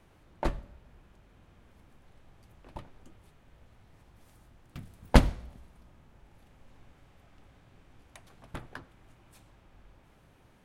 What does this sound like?
Exterior Prius door open close parking lot verby
Toyota Prius drivers side door opens and closes shot in an exterior covered parking lot.
door-close, door-open, Prius, Toyota